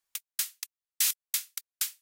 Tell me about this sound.
SPS 1 HH Copate
High Hat loop from SPS 1 Machinedrum
drum, hardware, loop, machinedrum